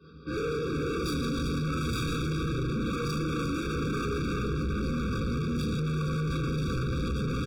University Hallway People
People talking inside a hallway at HTW Berlin.
man, words, voice, talking, vocal, male, people, voices, word, ambience, uni, speaking, speech, background-noise, boy, university, human, talk, woman, female, noise, walla, girl, german, text